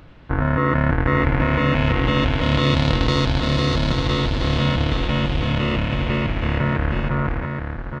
repetitive sound kinda spooky